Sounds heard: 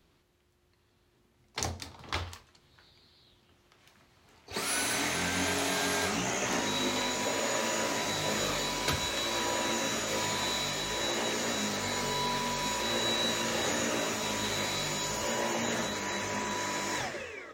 vacuum cleaner, window open close